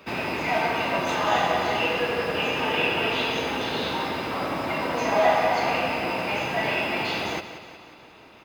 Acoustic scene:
subway station